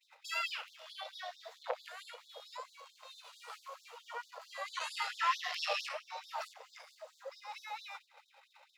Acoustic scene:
residential area